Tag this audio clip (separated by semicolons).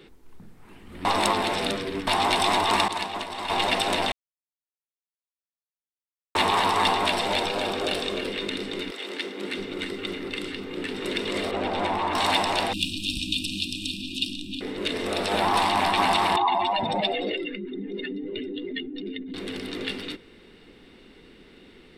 rubber; blades; fan; bullroarer; band; air; turbine; propeller; rotate; rotor